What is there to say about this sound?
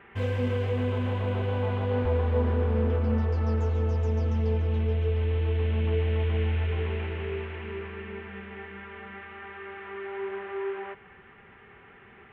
This is is a track with nice progressive sound. It can be perfectly used in cinematic projects. Light and beautiful pad.
Regards, Andrew.
ambience, ambient, atmosphere, calm, chill, deep, meditation, pad, relax